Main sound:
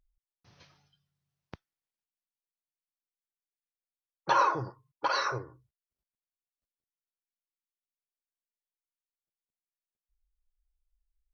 cough